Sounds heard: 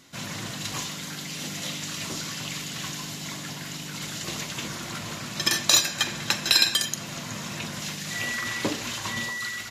cutlery dishes, microwave, running water